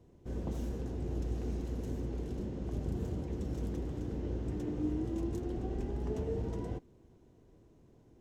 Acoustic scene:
subway